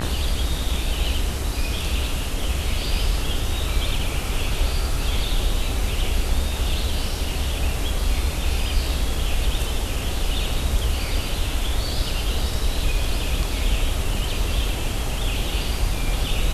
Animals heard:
Eastern Wood-Pewee, Red-eyed Vireo